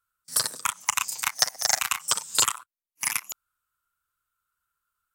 processed glass sound
glass, processed, sound-design